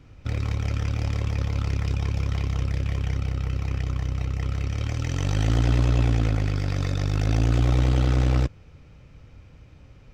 Motor 2 TASCAM 0245
A single Mercury Verado 300 Hp outboard motor, recorded with Tascam DR-60D. Starting and running out of water.
300, boat, Hp, Mercury, motor, Outboard, Verado